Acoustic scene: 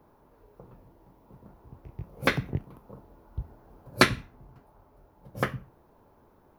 kitchen